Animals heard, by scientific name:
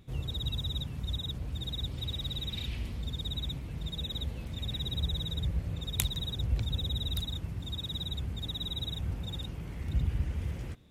Teleogryllus commodus